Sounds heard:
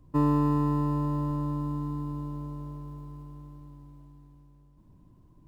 acoustic guitar, guitar, plucked string instrument, musical instrument, music